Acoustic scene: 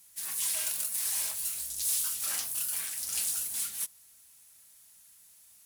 restroom